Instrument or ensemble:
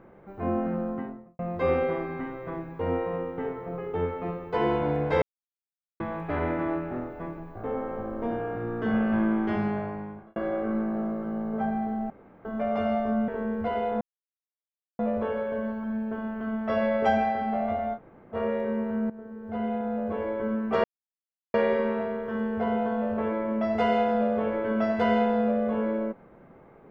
solo piano